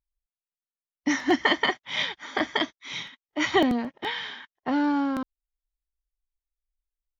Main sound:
laughter